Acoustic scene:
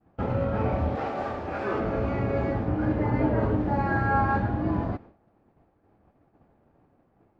crowded indoor